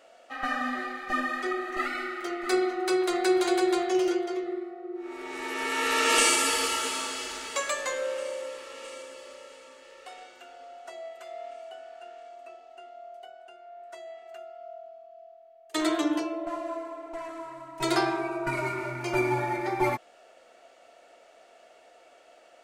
Scary sounds
Something I did for a show called Victors Crypt. It's basically some strings and sounds in very random order creating a spooky vibe. No melodies or such, just a freaky atmosphere. It might be great for something strange and eerie. Maybe something Sci-Fi or anything a bit strange. Hope you like it and make a use out of it.